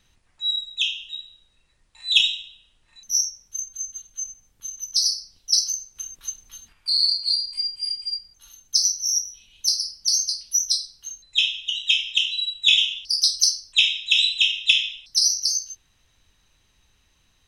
Question is: Genuine or ambient? The record will be more interesting if I say it's up to you to decide. Quite a good singer.